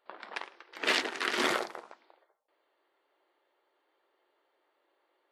Shake, Pepples, Shovel Shuffle
Foley for a bug scurrying along rocks in a glass tank, shuffling around in pebbles. Made by shaking a plastic jar of almonds.
falling, dice, toss, rocks